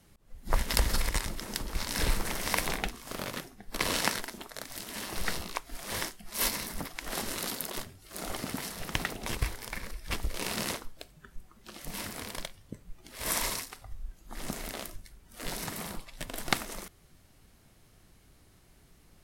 gear-friction
This is a bunch of sounds from bending and moving soft equipment. It was used to create audio for the movement of some geared-up police operators in a game.
tactical, police, equipment, motion, gear, friction, operator, shafing